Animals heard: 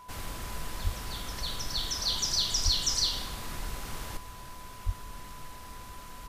Ovenbird